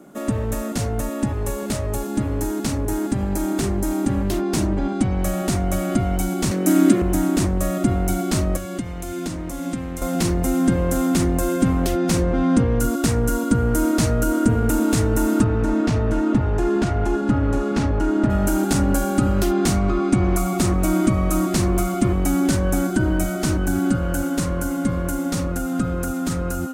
Loop Computer Feeling Good 07
A music loop to be used in fast paced games with tons of action for creating an adrenaline rush and somewhat adaptive musical experience.
game, loop, videogame, Video-Game, gamedeveloping, victory, games, indiegamedev, music-loop, videogames, gaming, gamedev, indiedev, war, music, battle